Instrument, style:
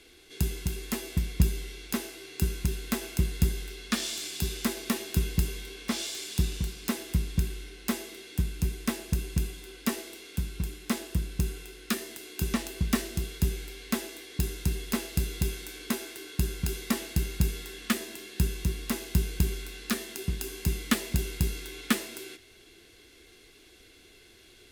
drum kit, rock